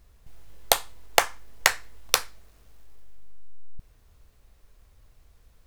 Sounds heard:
hands